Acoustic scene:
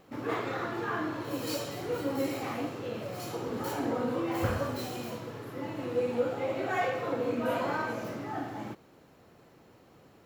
crowded indoor